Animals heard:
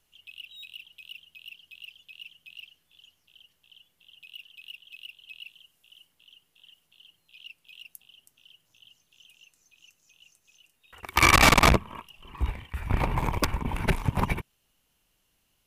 Yellow-breasted Apalis